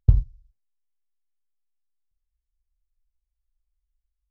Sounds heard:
bass drum, drum, percussion, musical instrument, music